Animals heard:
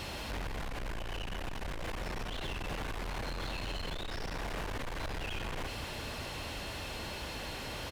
Black-throated Green Warbler, Red-eyed Vireo